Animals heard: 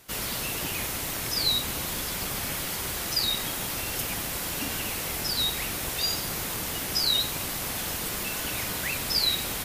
Slate-colored Boubou